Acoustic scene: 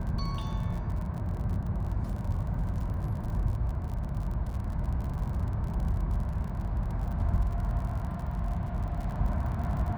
car